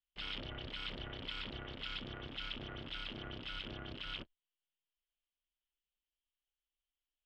110 BPM, C Notes, Middle C, with a 1/4 wobble, half as Sine, half as Sawtooth descending, with random sounds and filters. Compressed a bit to give ti the full sound. Useful for games or music.
notes, dubstep, bass, wobble, techno, synth, digital, Industrial, LFO, synthetic, 1-shot, synthesizer, electronic, wah, porn-core, processed